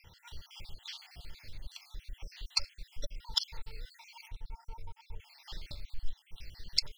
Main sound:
mosquito